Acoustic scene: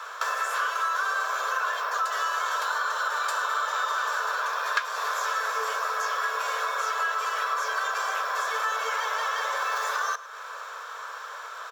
bus